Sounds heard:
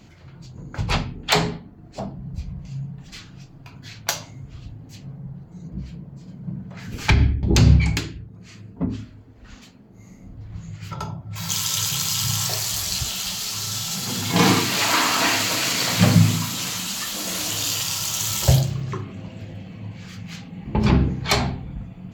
door open close, light switch, running water, toilet flushing